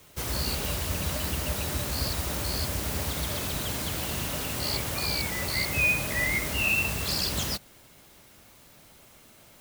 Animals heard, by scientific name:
Eumodicogryllus bordigalensis